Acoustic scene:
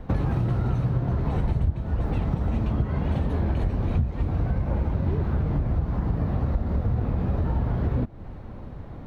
residential area